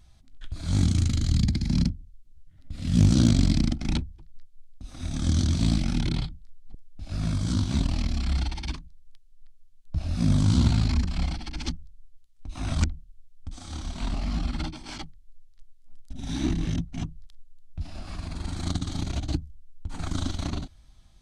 CardboardScrape-Piezo
Thick scraping sound on cardboard. Contact microphone recording with some EQ.
cardboard, scraping, scratching, scrape, scratch, sliding